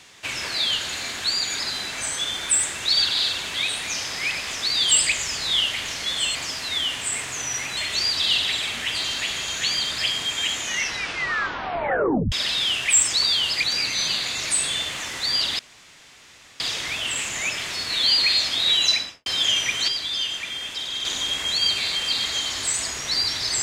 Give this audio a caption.
Morning Birds
This is what it sounds like from my porch in the morning. Birds, a flowing stream, a couple of geese fly overhead.
birds, morning, stream, water